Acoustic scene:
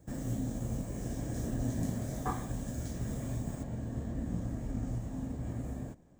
elevator